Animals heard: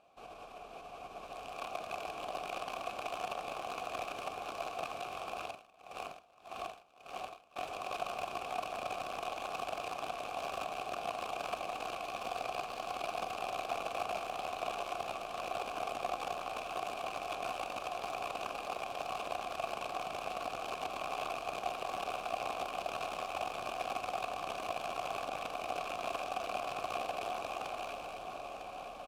Pine Warbler